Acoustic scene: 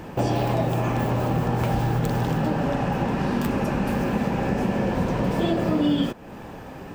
subway